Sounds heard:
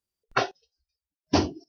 tap